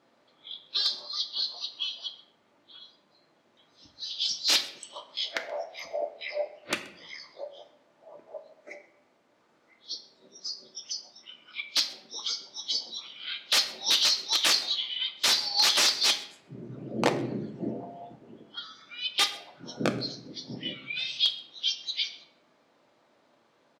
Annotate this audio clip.
Great Shearwater (Puffinus gravis) seabird calls
The Great Shearwater (Puffinus gravis) is a seabird typical of the island of La Gomera, Canary Islands, Spain. This recording of their signature "owa-owa" call was recorded in Playa Santiago on La Gomera in March 2017 with a ZOOM H2 recorder.